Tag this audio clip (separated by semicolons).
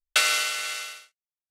drums; pro; softsynth; hihat